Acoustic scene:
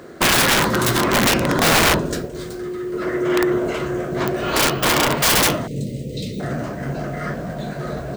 elevator